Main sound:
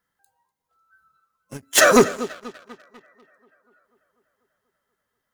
sneeze